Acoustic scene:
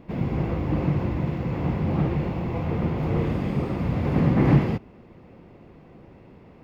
subway